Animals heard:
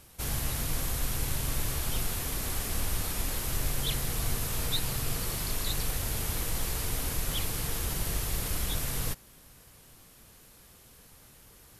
House Finch